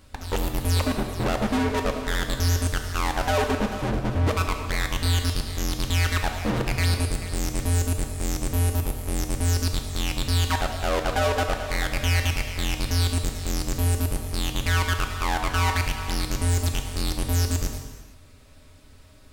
dope acid sounds